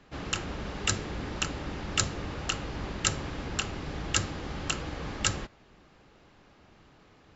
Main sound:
valve